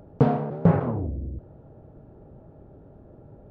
A short Timpani sting made with Logic Pro X.
sting, bass, music, drum, silly, short, transition, musical, comedic, cartoon, comical, funny, stab, melodic